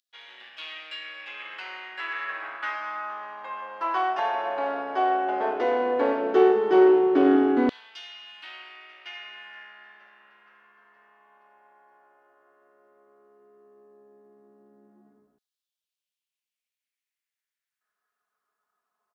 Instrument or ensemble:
solo piano